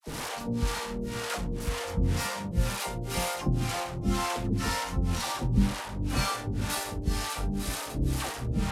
Slow and Easy
This loop was taken from a song that I am currently working on for my baby girl.
acoustic, calm, easy, jazz, listening, mellow, moody, Rock, slow, Soft, soothing